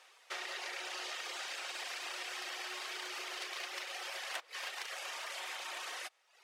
A robot vacuum (iRobot Roomba 660 ®) moving around a 4x3 m room. Sennheiser MKH60 + MKH30 into Shure FP24 preamplifier, PCM M10 recorder. Decoded to Mid-side stereo with free Voxengo VSt plugin, and normalized.